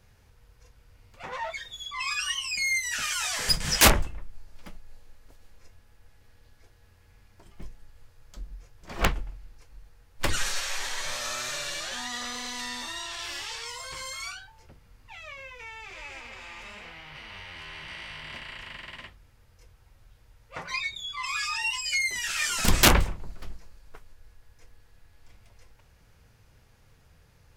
creaky wooden door and handle w clock-loud
Recordings of the epic creaking sounds from my office door (and a variety of other sounds it can make). Great effects here for classic horror ambience or just foley for an old house.
This is a old-fashioned six-panel wooden door with a metal handle (not a knob). I installed it in about 2008 or so, and have never oiled the hinge, so it's got a pretty wicked creak now in 2013. I plan to put some WD-40 on it after this, but I wanted to record it first. The door handle has also gotten pretty cranky in the last couple of months, so it makes some pretty interesting sounds, too.
This recording has the sound of my office clock ticking in the background (forgot to turn it off). And the mic gain is set pretty high -- which is great for the creaking sounds, but clips on the door closing thumps.
Includes operating and rattling the door handle, several open and close cycles at different speeds, with or without actually closing the door.
click, clock, creak, door, handle, hinge, hinges, horror, latch, lock, mechanical, rattle, thump, tick, wooden-door